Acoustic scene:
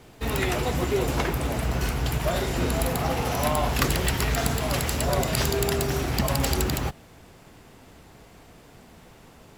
crowded indoor